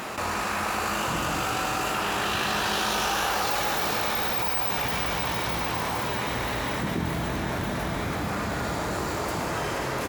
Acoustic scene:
street